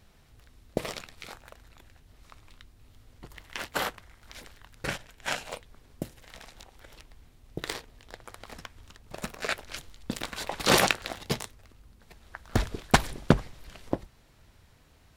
Recorded on the Foley stage at the Chapman University film school for my Audio Techniques class. I am doing a Foley walk on tile covered with gritty dirt, as well as a small amount of clothing rustle.
This syncs with the scene in the beginning of Indiana Jones (Raiders of The Lost Ark) where Indy is walking towards the golden sculpture, across dirty tile and then up steps and onto what we assumed to be a cleaner surface.
This is the third (and best) take, as I pretty much nailed the timing.
crunchy, dirt, dirty, foley, footstep, footsteps, grit, human, rustle, tile, walk